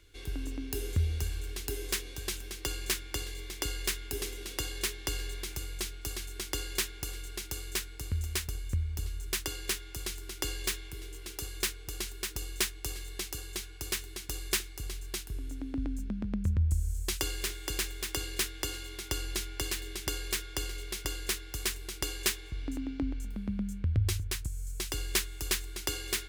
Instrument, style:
drum kit, afrocuban